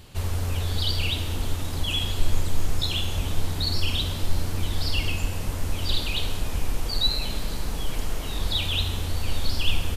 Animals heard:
Black-and-white Warbler, Eastern Wood pewee, Red-eyed Vireo